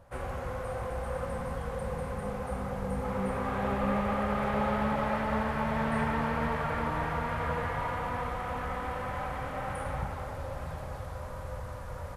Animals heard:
unidentified bird